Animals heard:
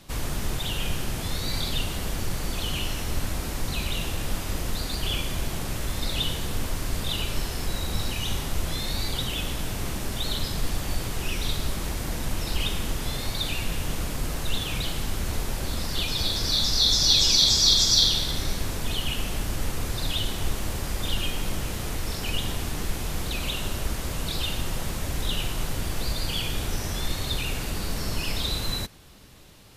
Black-throated Green Warbler, Hermit Thrush, Ovenbird, Red-eyed Vireo